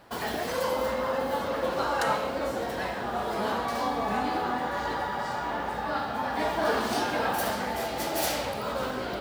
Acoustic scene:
cafe